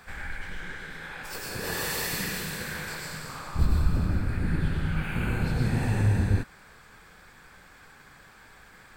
Ghost Whispers 1
Here's a creepy little whisper track I made in Adobe Premiere just messing around with the delay setting. I can see some uses for it, but none for me at the time, so I decided I'd put it up here!
Enjoy!